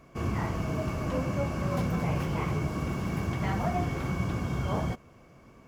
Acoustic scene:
subway